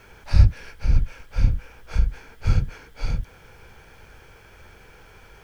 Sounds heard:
breathing, respiratory sounds